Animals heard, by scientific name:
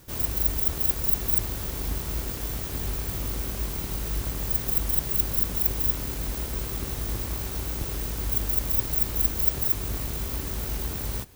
Modestana ebneri